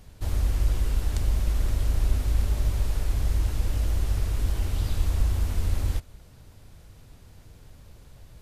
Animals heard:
Alder Flycatcher